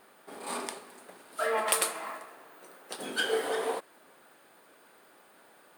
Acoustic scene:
elevator